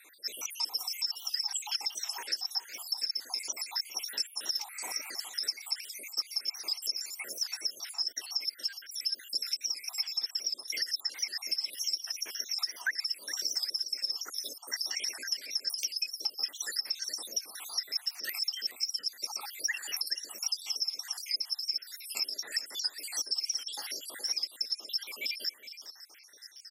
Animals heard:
Slate-colored Boubou, White Helmetshrike